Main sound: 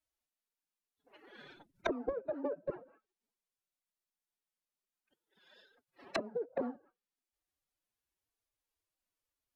cough